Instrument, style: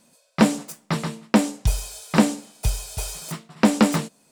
drum kit, neworleans